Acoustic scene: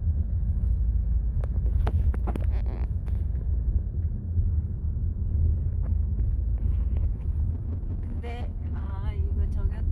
car